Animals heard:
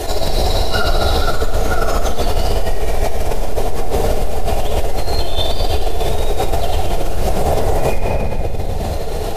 American Crow, Blackburnian Warbler, Brown Creeper, Eastern Wood pewee, Pine Warbler, Red-eyed Vireo, Wood Thrush